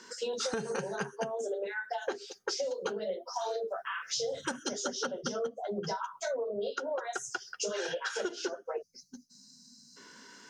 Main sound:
laughter